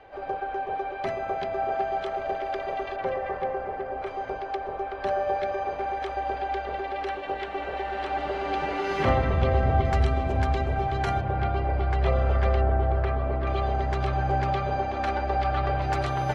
Corporate company introduction video
Very simple track that could be used in a product video or something to advertise a service/product.